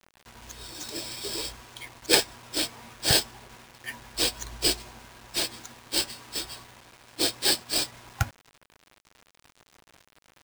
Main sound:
sniff